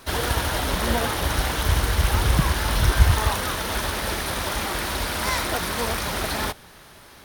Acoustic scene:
park